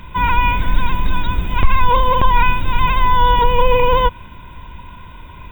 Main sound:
mosquito